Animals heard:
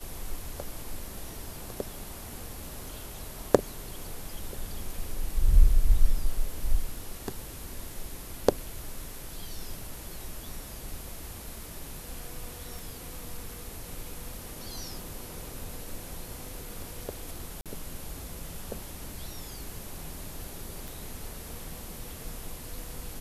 Hawaii Amakihi, Hawaiian Hawk